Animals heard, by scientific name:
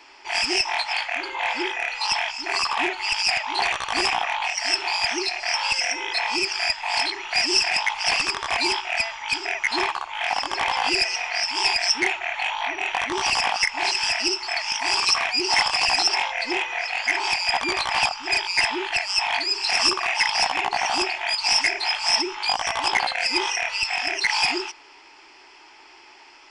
Boana raniceps, Dendropsophus minutus, Leptodactylus fuscus, Leptodactylus labyrinthicus, Phyllomedusa sauvagii, Physalaemus albonotatus, Pithecopus azureus, Scinax fuscovarius